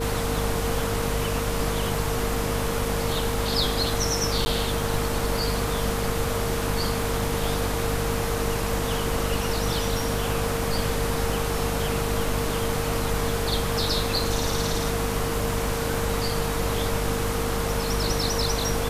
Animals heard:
Dusky Flycatcher, Fox Sparrow, MacGillivray's Warbler, Western Tanager, Yellow-rumped Warbler